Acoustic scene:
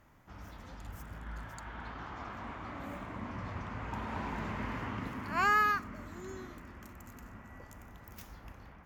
street